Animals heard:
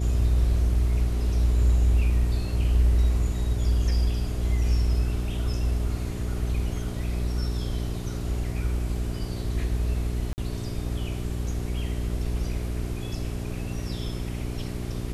Gray Catbird, Red-winged Blackbird